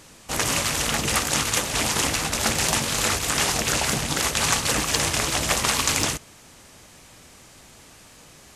Sounds recorded while creating impulse responses with the DS-40.